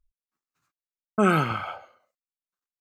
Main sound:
sigh